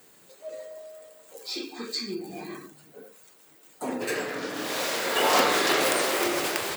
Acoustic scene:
elevator